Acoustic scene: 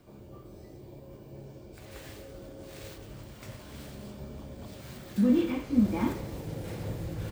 elevator